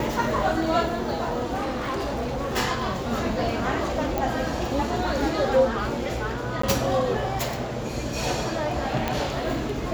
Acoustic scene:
crowded indoor